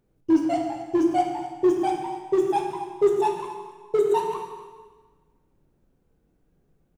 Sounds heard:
laughter, human voice